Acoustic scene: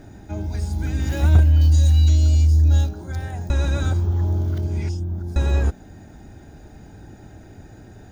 car